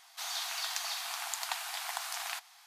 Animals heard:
Ovenbird, Red-eyed Vireo